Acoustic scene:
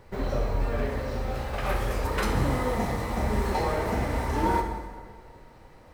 cafe